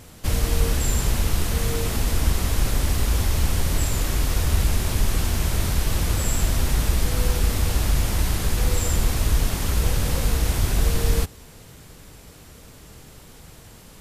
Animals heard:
Brown Creeper, Mourning Dove